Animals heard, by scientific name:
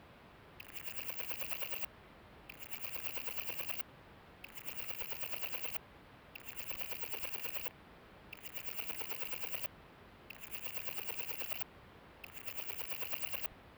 Parnassiana chelmos